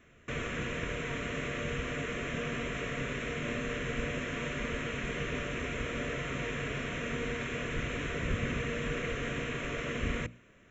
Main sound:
fan